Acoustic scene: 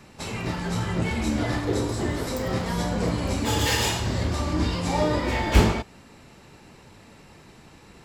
cafe